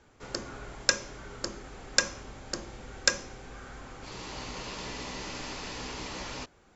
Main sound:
valve